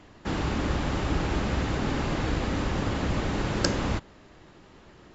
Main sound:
valve